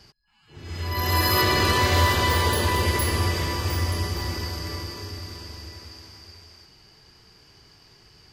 cinematic intro
cinematic, intro, intros, logo, logos, opening, trailer, videos